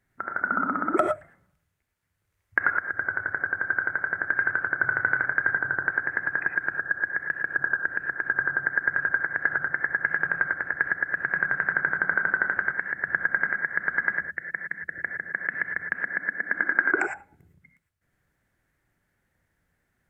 Bubbles 2mm
A hydrophone recording of air bubbles being blown through a Plastic tube underwater.Title denotes diameter of tube.This one was made with an old syringe without a needle. DIY Panasonic WM-61A hydrophones > FEL battery pre-amp > Zoom H2 line-in.
bubble, bubbling, water, submerged, hydrophone, bubbles, underwater